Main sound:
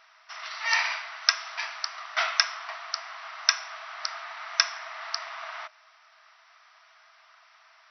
valve